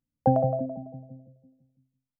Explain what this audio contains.
UI Synth 01
An synthesized user interface sound effect to be used in sci-fi games, or similar futuristic sounding games. Useful for all kind of menus when having the cursor moving though, or clicking on, the different options.
gaming, gamedeveloping, indiegamedev, games, indiedev, synth, sci-fi, ui, electric, click, menu, video-game, electronic, gamedev, navigate, videogames, futuristic, select, game, sfx